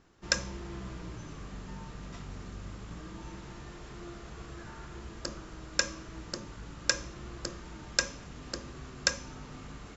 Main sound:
valve